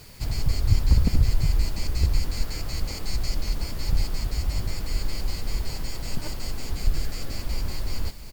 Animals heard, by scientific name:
Cicada orni